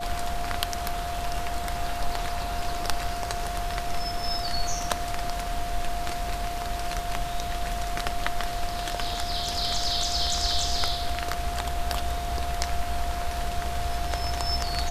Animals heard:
Black-throated Green Warbler, Ovenbird